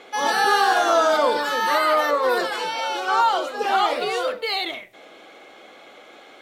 Boo 7 Get Off The Stage No You Didn't
Small crowd booing, yelling "Get off the stage!" and "Oh no, you didn't!"
angry, theater, studio, booing, boo, audience, group